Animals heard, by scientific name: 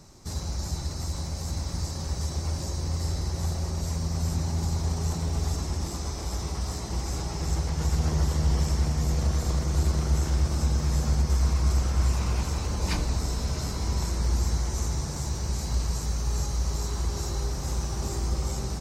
Megatibicen dealbatus